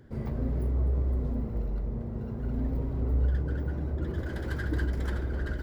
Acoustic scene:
bus